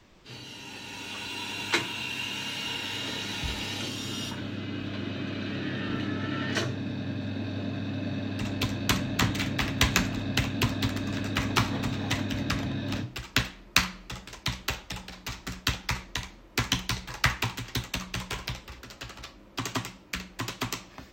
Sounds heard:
coffee machine, keyboard typing